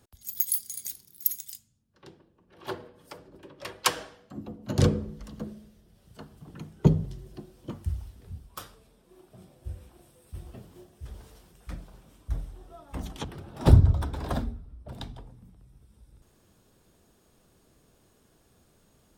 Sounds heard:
door open close, footsteps, keychain, light switch, window open close